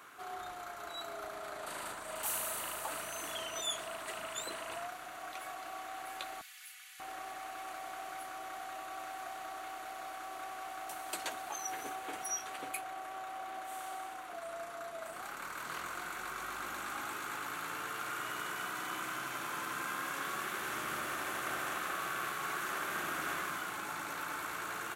Neoplan N4020 recorded using Zoom H4N
Bus, H4N